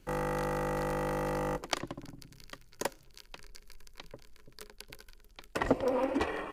Coffee Machine Capsules
bar, cafe, coffee, coffee-machine, espresso, home, kitchen, machine, nespresso, restaurant